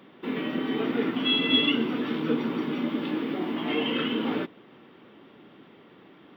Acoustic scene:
park